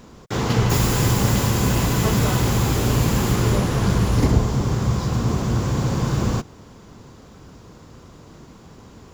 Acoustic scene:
subway